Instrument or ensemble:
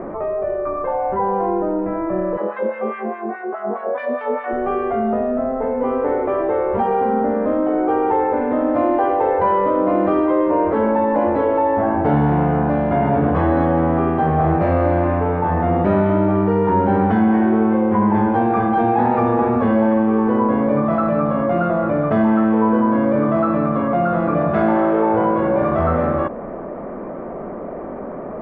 solo piano